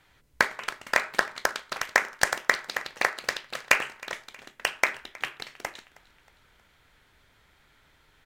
A short clip of light applause, could be used for awkward applause as well. Recorded in studio so no crowd noise.
crowd, light, small